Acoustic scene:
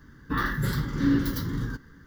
elevator